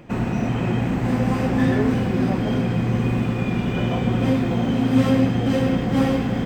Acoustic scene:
subway